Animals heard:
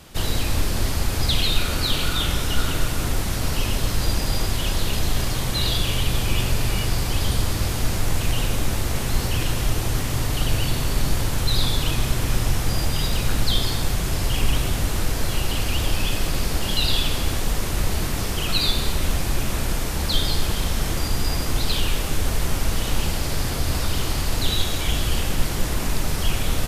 American Crow, Black-throated Green Warbler, Blue-headed Vireo, Ovenbird, Red-breasted Nuthatch, Red-eyed Vireo